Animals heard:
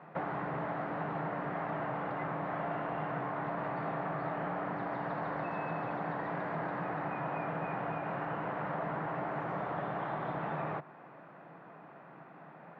Black-capped Chickadee, Blue Jay, Tufted Titmouse